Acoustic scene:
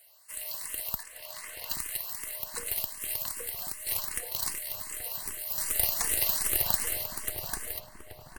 kitchen